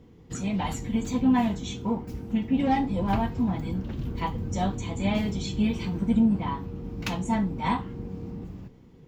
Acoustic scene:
bus